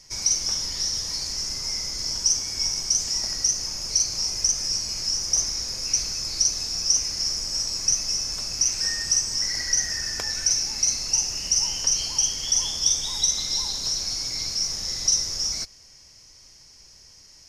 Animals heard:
Black-faced Antthrush, Black-tailed Trogon, Dusky-capped Greenlet, Dusky-throated Antshrike, Hauxwell's Thrush, unidentified bird